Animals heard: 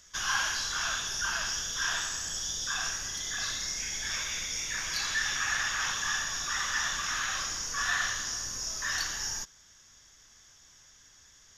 Mealy Parrot, Plumbeous Antbird